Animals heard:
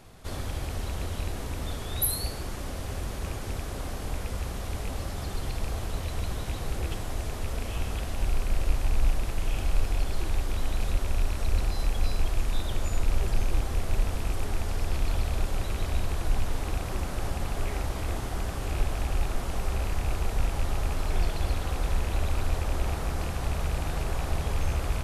Eastern Wood-Pewee, House Wren, Song Sparrow